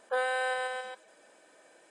toy saxophone (4)
Sound of a toy which i recorded in a toyshop using the mic on my phone. Chopped, cleaned and normalized in Adobe Audition.